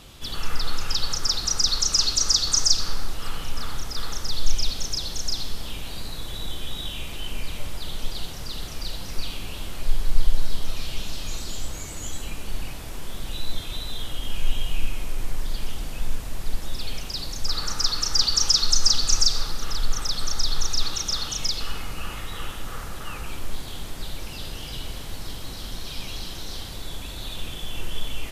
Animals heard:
Black-and-white Warbler, Ovenbird, Red-eyed Vireo, Veery, Wood Thrush, Yellow-bellied Sapsucker